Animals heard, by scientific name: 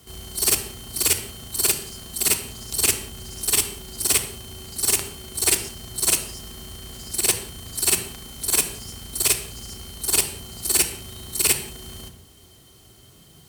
Pholidoptera macedonica